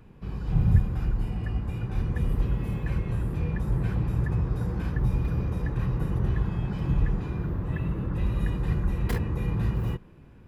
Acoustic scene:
car